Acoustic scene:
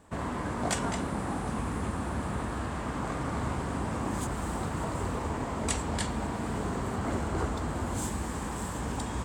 street